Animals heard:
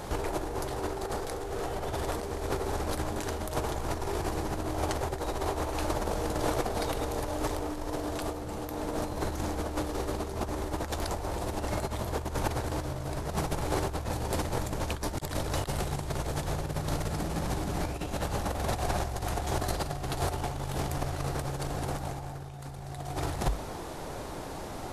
Great Crested Flycatcher